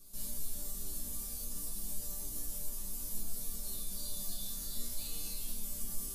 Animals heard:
Hermit Thrush, Ovenbird, Swainson's Thrush